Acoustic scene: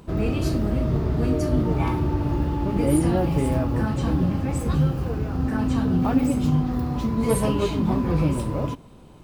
subway